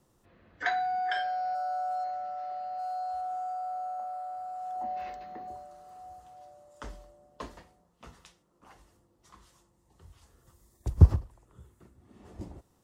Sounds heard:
bell ringing, footsteps